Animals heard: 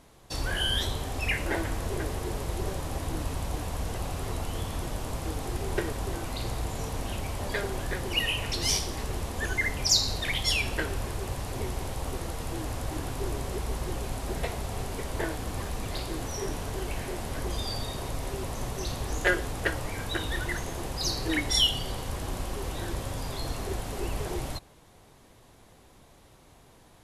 Gray Catbird